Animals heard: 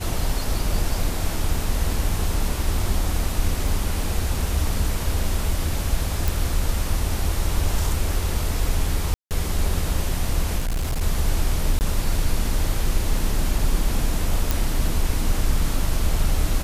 Yellow-rumped Warbler